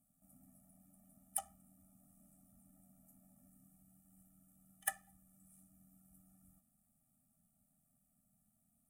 Me turning a light switch on and off.
flick, lightswitch, toggle, electric, button, electricity, off, electrical, light, switching, click, light-switch, switched, flip, push, switch, switches, mechanical, lights